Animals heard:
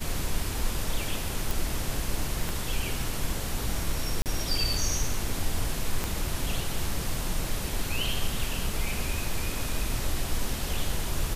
Black-throated Green Warbler, Great Crested Flycatcher, Red-eyed Vireo, Tufted Titmouse